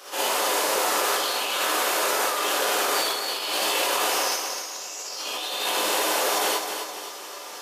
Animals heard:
American Crow, Northern Parula, Red-eyed Vireo